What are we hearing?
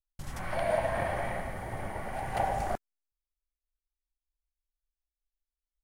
Bewitched. Capitalism is a kind of a sorcery, a brute possession and production of interiority, dependent upon spells to hold those it exploits under its sway. A capitalist is a ghost, an apparition clinging to the body of its workers; a parasite that leeches the life force required to sustain itself from the bodies of the rest of us.
Apparition was recorded with a Tascam DR100mkii in Santa Cruz, CA
field-recording, drum-kits, sample-pack